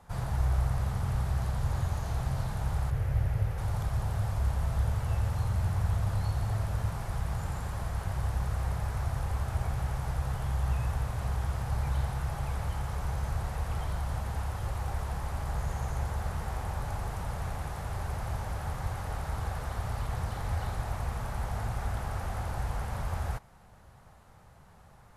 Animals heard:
Gray Catbird